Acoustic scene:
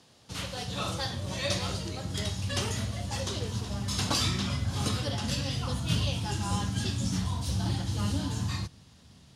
restaurant